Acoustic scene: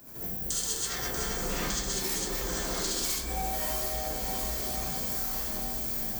elevator